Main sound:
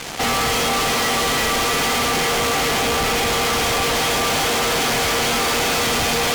fan